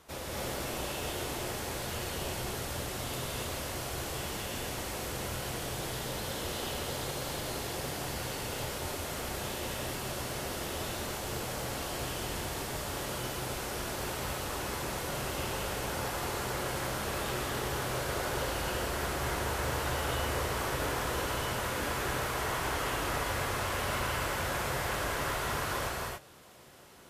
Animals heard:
Ovenbird, Red-eyed Vireo